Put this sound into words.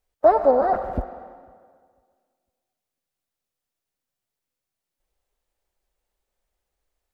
A sound effect I made for my indie game projects.